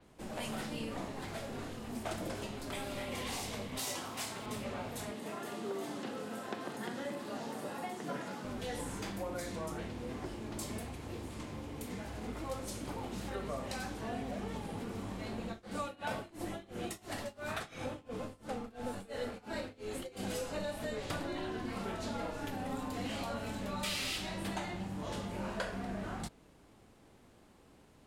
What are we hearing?
The recording begins with street sounds, bus passing etc, then going into Starbucks cafe, medium crowd, industrial coffe maker sounds on the background, eventually going out to the street and walking for a bit - traffic sounds.
As I needed to move around inside the cafe, the sound's features and characteristics change over the recording, you might find some specific partsof it more usable than others.